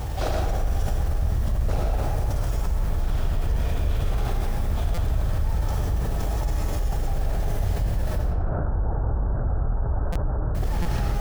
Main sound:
mosquito